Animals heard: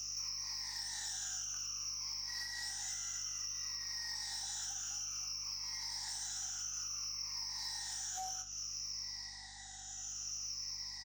Black-faced Antthrush, Piratic Flycatcher, Ruddy Pigeon, unidentified bird